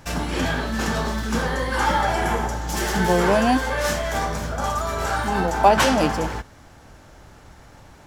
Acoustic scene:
cafe